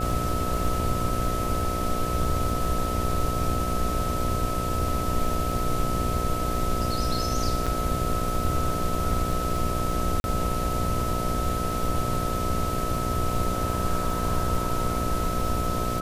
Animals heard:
American Crow, Magnolia Warbler